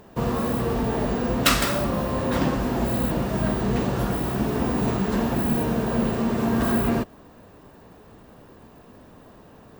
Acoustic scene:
cafe